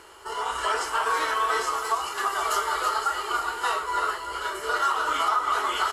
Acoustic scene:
crowded indoor